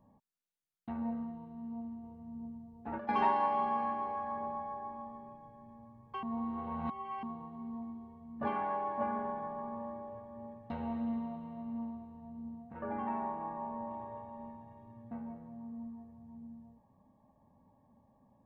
A11 Tekno Taurus E+0
A sound created on a MIDI guitar synth. The sound is created on a Roland GR-33 Sound A11 techno taurus an E+9 chord.
chord, roland, synth, 9, techno, taurus, guitar, e, gr-33